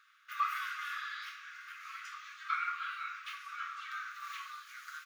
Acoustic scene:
restaurant